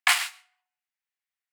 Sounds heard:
snare drum, drum, percussion, musical instrument, music